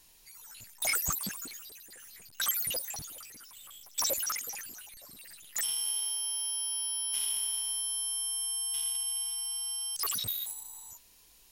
Custom programmed granular synthesis sampling instrument